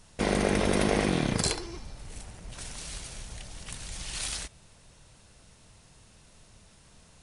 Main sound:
chainsaw